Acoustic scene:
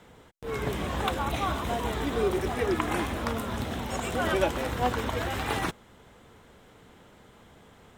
park